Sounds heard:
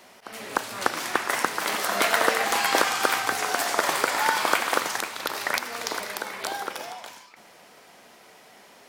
applause, crowd, cheering, human group actions